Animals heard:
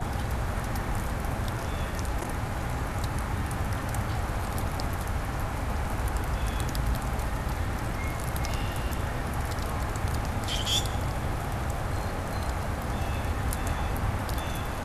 Blue Jay, Common Grackle, Red-winged Blackbird